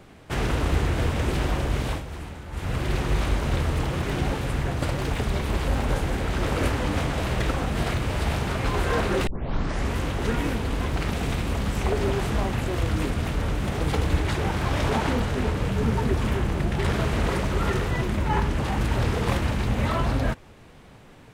ambience, St Petersburg, bank of Neva, Peter and Paul fortress, small crowd, water lapping
ambience, field-recording, St-Peterburg